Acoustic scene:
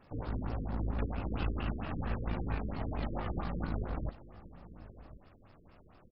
park